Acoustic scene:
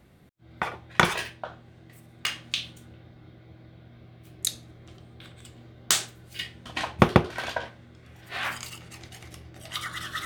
restroom